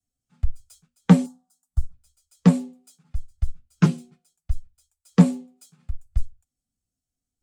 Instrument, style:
drum kit, rock